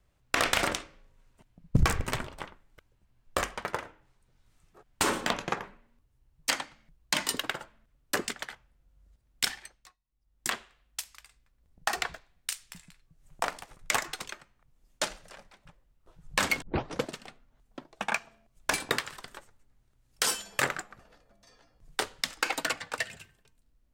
Small Plastic Break Sounds SFX
Small plastic part crashing into misc. objects around workshop and breaking. Good for small plastic items being broken.